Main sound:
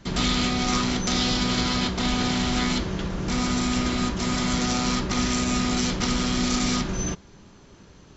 slide rail